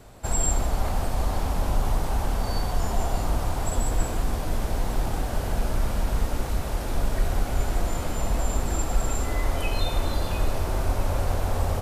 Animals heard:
Golden-crowned Kinglet, Hermit Thrush